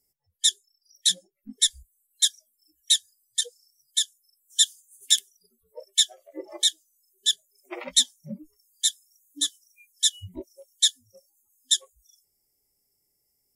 Green Mt Prairie Dog
This little guy was weary of us hiking thru their prairie dog village. He wanted to make sure everyone knew we were coming.